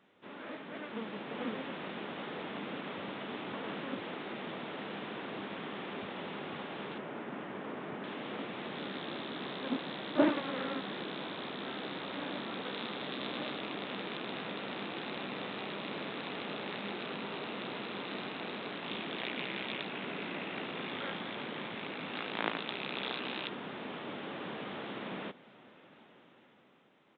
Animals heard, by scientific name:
Stenobothrus rubicundulus